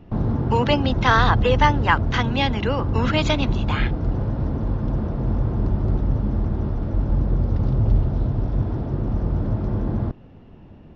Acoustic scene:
car